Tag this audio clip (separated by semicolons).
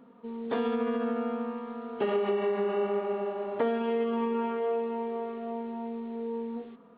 montseny2; old; piano